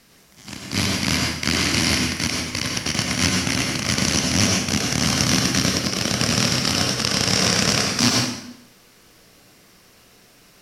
Creepy Shoe Sound